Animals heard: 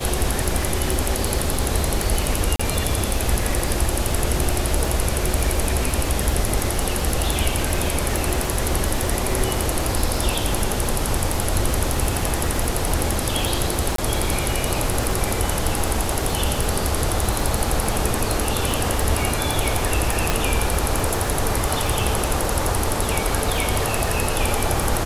Baltimore Oriole, Red-eyed Vireo